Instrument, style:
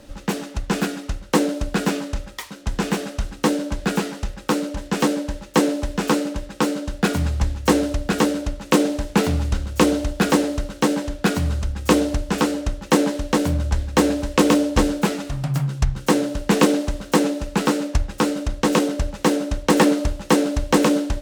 drum kit, country